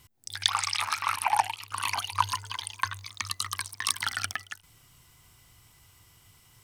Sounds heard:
fill (with liquid), liquid